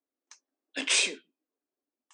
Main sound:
sneeze